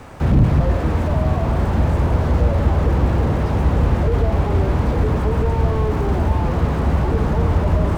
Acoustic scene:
street